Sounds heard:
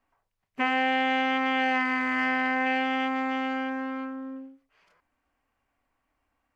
wind instrument and woodwind instrument, musical instrument, music